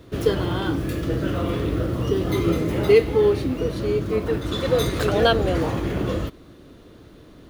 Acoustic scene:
restaurant